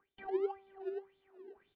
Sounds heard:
bowed string instrument, musical instrument, music